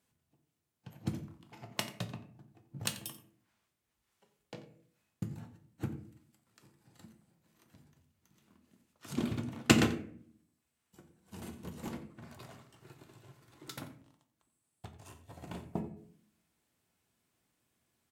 Recoreded with Zoom H6 XY Mic. Edited in Pro Tools.
Opening a toolbox with a crowbar.